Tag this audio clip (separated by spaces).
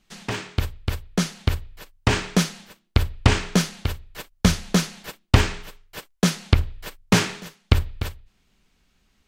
glitch percussive Alesis